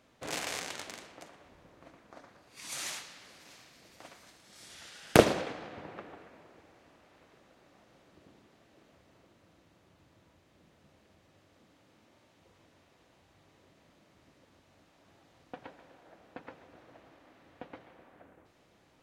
New Year Eve Fireworks 2012/2013 in Herzogenbuchsee (Switzerland). Recorded with my Zoom H2n in MS!
2013, Firework, H2n, new, year, Zoom